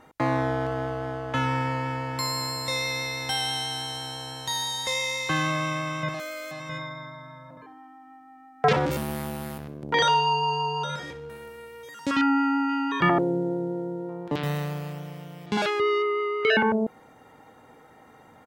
Yamaha PSS-370 - Sounds Row 4 - 01
Recordings of a Yamaha PSS-370 keyboard with built-in FM-synthesizer
Keyboard, PSS-370, Yamaha